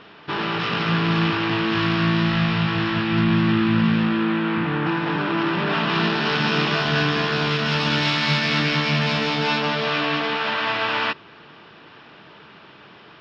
Psychedelic electric-guitar sketch #2
This is second experimental electric-guitar sketch, where I using different effects: overdrive, tremolo, reverberation and delay. Also I creating smooth transition between channels and transiton between frequency in different channels. In finish, released some interesting atmosphere-ambient lo-fi sketch. Well suited as a soundtrack.
noise, electric-guitar, experimental, echo, reverberation, delay, Psychedelic, distortion, soundtrack, sketch, atmosphere, overdrive, ambient, lo-fi